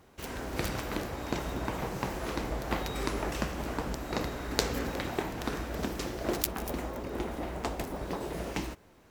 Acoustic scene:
subway station